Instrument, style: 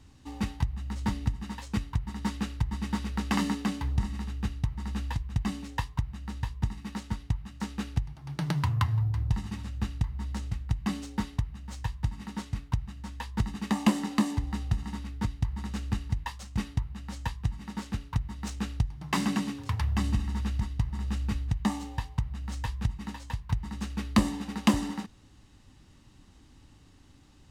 drum kit, latin